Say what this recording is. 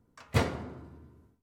Appliance-Washing Machine-Door-Close-01
The sound of a washing machine's door being closed. Despite it's big, boom-y sound the door isn't being slammed shut.